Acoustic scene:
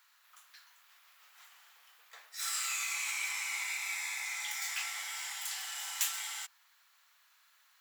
restroom